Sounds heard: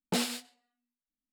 snare drum, drum, percussion, musical instrument, music